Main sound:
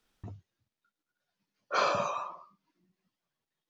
sigh